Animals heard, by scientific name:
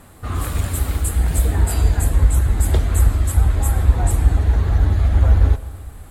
Yoyetta celis